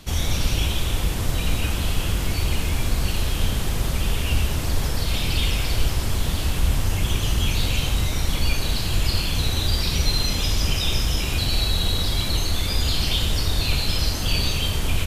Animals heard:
Black-and-white Warbler, Eastern Wood pewee, Ovenbird, Red-eyed Vireo, Winter Wren